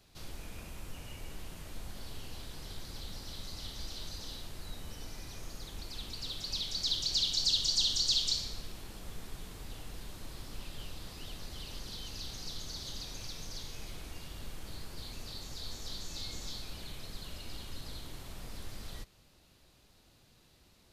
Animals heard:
American Robin, Black-throated Blue Warbler, Ovenbird, Scarlet Tanager, Wood Thrush